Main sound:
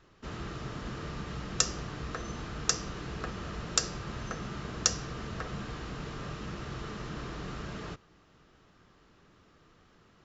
valve